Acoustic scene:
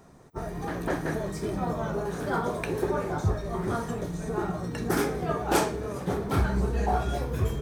cafe